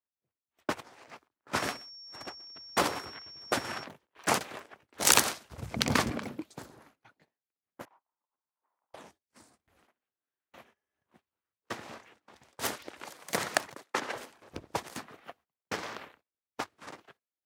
footsteps heavy rubber boots forest breaking branches1
boots, branches, breaking, footsteps, forest, heavy, rubber